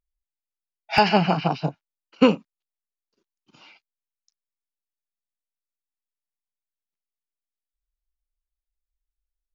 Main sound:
laughter